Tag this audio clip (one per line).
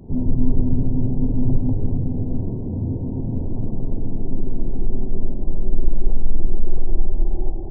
ambience
ambient
atmosphere
claustrophobic
cold
communication
cosmic
drone
field-recording
hyperdrive
hyperspace
industrial
interior
interstellar
radio
sci-fi
soundscape
space
spaceship
transmission
vessel